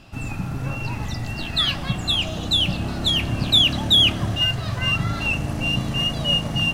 FR.BirdChatAmbience.27
It jumps...twirls...chats...jumps...
ambience, field-recording, noise, sound, bird, zoomh4, wind, argentina, kids, bike, nature